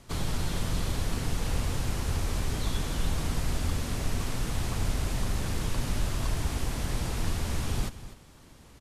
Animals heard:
Blue-headed Vireo, Ovenbird